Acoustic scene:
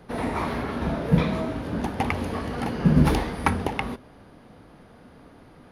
cafe